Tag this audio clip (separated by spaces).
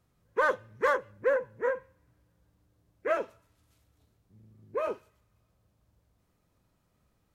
Animals Barking Dog Field-Recording Finland Finnish-Broadcasting-Company Haukku Haukkua Koira Pets Soundfx Tehosteet Yle Yleisradio